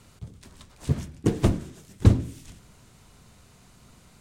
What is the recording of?
Alternate recording of Large cardboard box falling onto ground. Edits into one-shots. Stacks with other from bundle into a good crash. Requires editing.
thumps, random, variable, hits, objects, cardboard-box